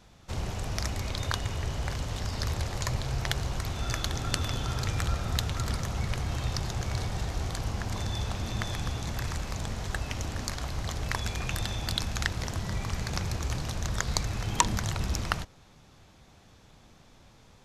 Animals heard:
American Crow, Blue Jay